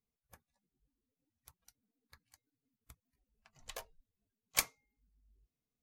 office door keypad
One of those keypad lock security systems attached to an office door. (code 3621Z)